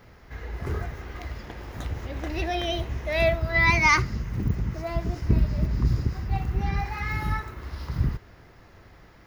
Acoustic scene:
residential area